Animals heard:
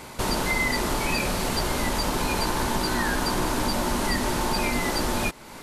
Yellow-backed Oriole